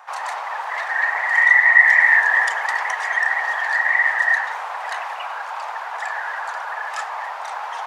Recorded in Watchet harbour in Somerset, UK, a few hours before a huge storm hit the little town. The wind is whistling through the rigging on the masts of the boats in the harbour, producing an eerie whine. Recorded with an Sennheiser ME-66. Mono.